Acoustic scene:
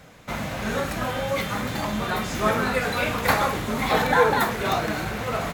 crowded indoor